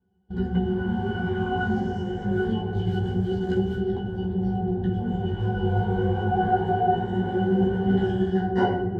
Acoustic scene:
elevator